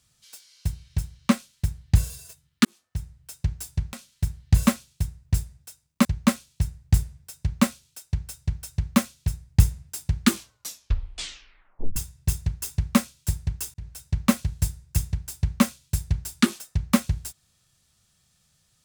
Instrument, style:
drum kit, rock